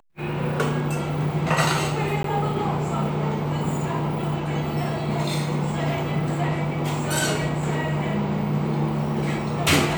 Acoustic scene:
cafe